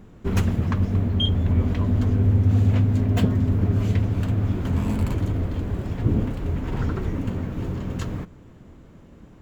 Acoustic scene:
bus